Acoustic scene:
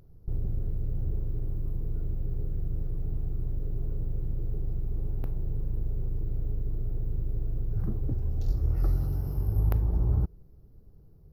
car